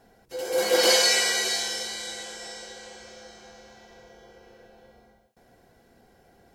CYMBAL crescendo0POINT7secpeakMS
Mid/Side Crashes, Variation #4
drums, percussion, crash-cymbal, stereo, crescendo, DD2012, crash, 1-shot, mid-side